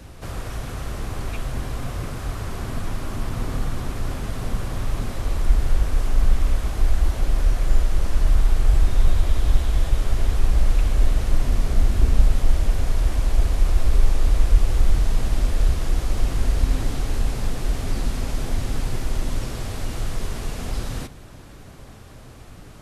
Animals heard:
American Goldfinch